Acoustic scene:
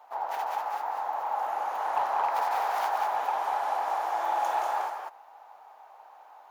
street